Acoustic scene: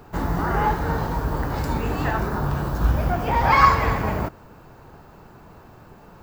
residential area